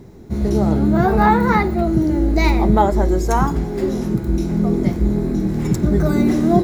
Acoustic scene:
restaurant